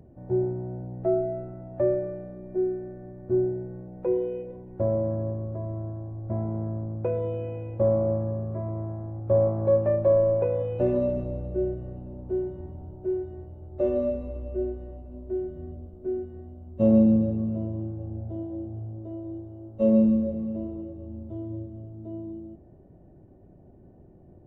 Emotional Spiritual Soundtrack - Respect
drama, cinematic, uplifting, movie, best, atmosphere, beautiful, epic, zimmer, sleep, sypmhonic, emotional, score, misterbates, nature, music, respect, film, classic, strings, relaxing, free, ambient, hybrid, ambience, soundtrack, suspense, orchestral, timpani